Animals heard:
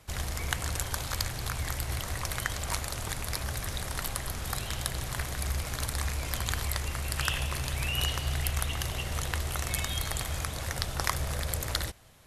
Blue-headed Vireo, Great Crested Flycatcher, Wood Thrush